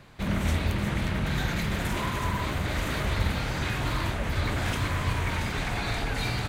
LS 34206 PH ManilaWalk
Walk in Manila, Philippines. (binaural, please use headset for 3D effect)
Here, I’m walking in Manila (Philippines), with the street on my left. You can hear the sounds of the vehicles (cars, motorcycles, jeepneys...), and the voices of the people walking around. Unfortunately, it was a little windy during this afternoon, so you can hear a bit of wind in the microphones.
Recorded in January 2019 with an Olympus LS-3 and Soundman OKM I binaural microphones (version 2018).
Fade in/out and high pass filter at 80Hz -6dB/oct applied in Audacity.
atmosphere, soundscape